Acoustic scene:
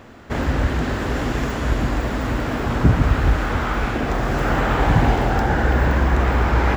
street